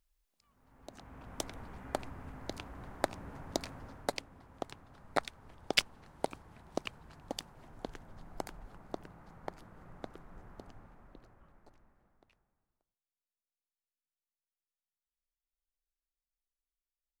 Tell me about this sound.
20 hn footstepsConcreteHH
High Heeled shoe footsteps on concrete walkway.
footsteps, concrete, high-heeled-shoe